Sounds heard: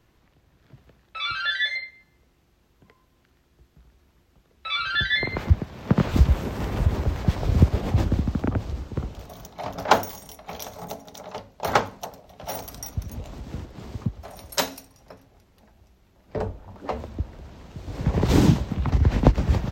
bell ringing, door open close, keychain